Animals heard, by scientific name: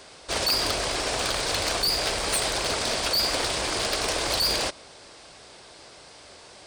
Adenomera marmorata